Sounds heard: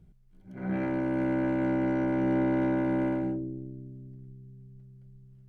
bowed string instrument, musical instrument, music